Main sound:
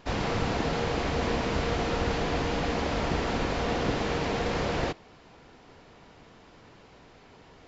fan